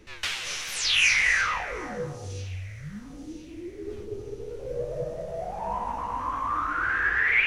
NOISE JUNO106&SX700 Stereo
synthesizer (juno106) noise with effects